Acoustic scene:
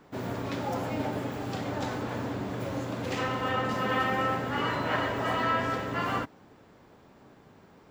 subway station